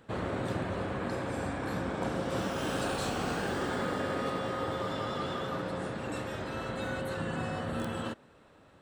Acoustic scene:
street